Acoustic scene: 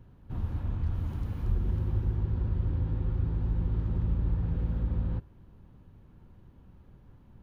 car